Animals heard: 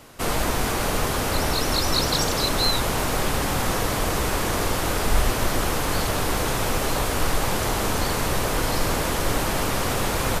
MacGillivray's Warbler